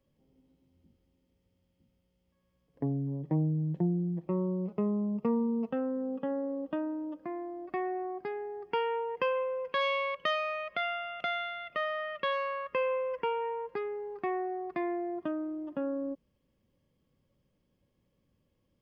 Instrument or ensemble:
electric guitar